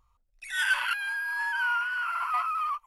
Monster scream 1
A monster/zombie sound, yay! I guess my neighbors are concerned about a zombie invasion now (I recorded my monster sounds in my closet).
Recorded with a RØDE NT-2A.
Apocalypse, Creature, Dead, Growl, Horror, Invasion, Monster, Monsters, Scary, Scream, Zombie